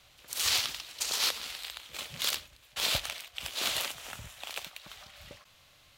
Crunching sound of walking through leaves. If you like my sounds - check my music on streaming services (search for Tomasz Kucza).
crunch, forest, leaves, steps, walk, walking